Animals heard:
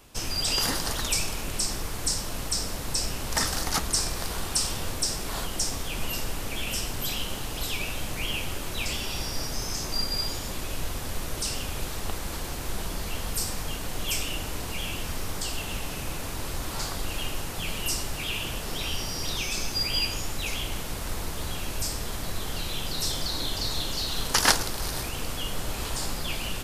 Black-throated Green Warbler, Eastern Chipmunk, Ovenbird, Red-eyed Vireo, Scarlet Tanager